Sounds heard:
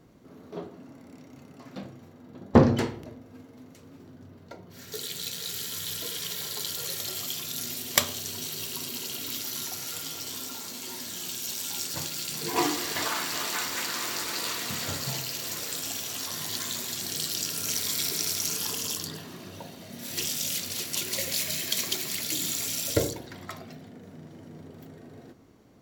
door open close, light switch, running water, toilet flushing